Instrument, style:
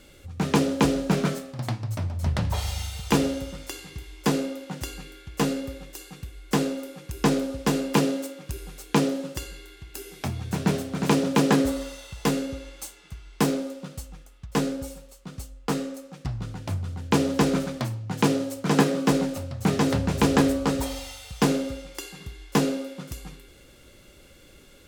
drum kit, rock